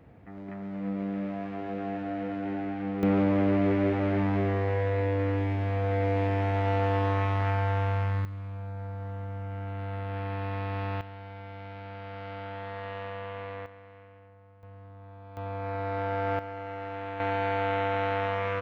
EBow guitar drone - G2
An EBow-ed guitar drone in the key of G minor
In this instance the note sustained is G2
Performed with an EBow on a Gibson SG with P90 pickups
Can be layered with the other drones in this pack for a piece of music in Gm